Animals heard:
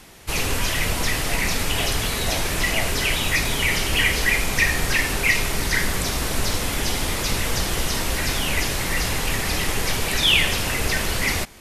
Hartlaub's Turaco, Waller's Starling, Yellow-whiskered Greenbul